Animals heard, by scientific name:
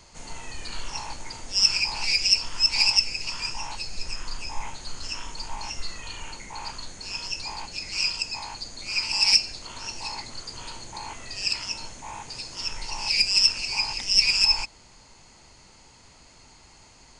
Dendropsophus minutus, Dendropsophus nanus, Physalaemus albonotatus, Scinax fuscovarius